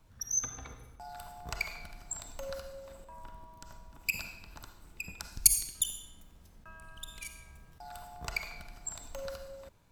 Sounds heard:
squeak